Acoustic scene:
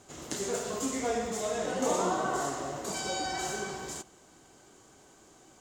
subway station